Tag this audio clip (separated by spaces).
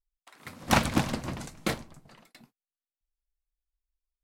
close foley slide-door